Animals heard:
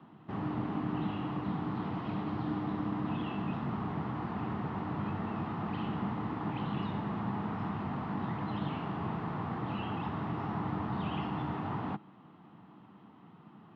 Red-eyed Vireo